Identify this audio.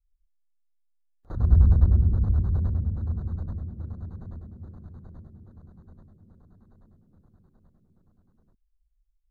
Dramatic Bass Hit
A very dramatic, bass heavy drum hit with an echo. Created by pitching down and layering a few drum samples.
bass, dramatic, echo, hit